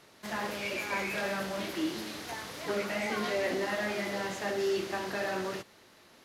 Changi Airport 1
This is just over 6 minutes of sound from Changi Airport (Termnial 1) walking around the duty-free shopping area. This is a carpeted space and one of the busiest international hubs. The 'white noise' you can hear in a few places are water-falls and water features. A few announcements can be heard along with snippets of various conversations in the crowd, these become more frequent at in the second half of the recording.
crowd, field-recording, binaural, changi-airport, singapore, terminal-1, airport, announcement